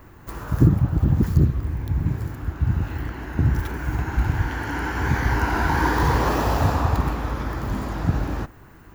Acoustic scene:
street